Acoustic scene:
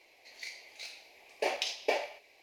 restroom